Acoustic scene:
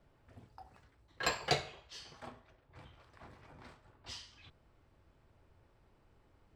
kitchen